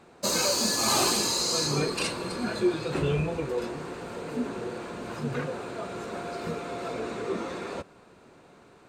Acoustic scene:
subway